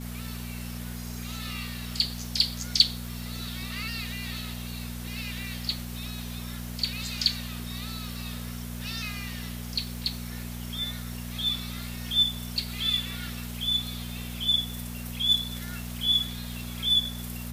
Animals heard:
Gray-backed Camaroptera, Hadada Ibis, White-browed Robin-Chat